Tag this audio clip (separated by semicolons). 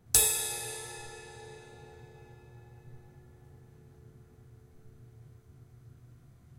cymbal; drum; kit